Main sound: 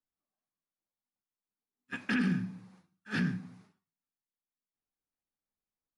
throat clearing